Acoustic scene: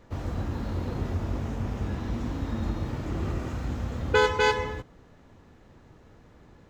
street